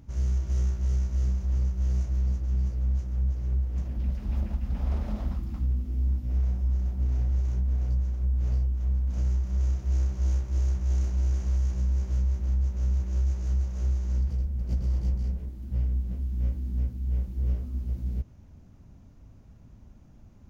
chair lift2
Sound from inside a mountain chair lift.
chair-lift, glacier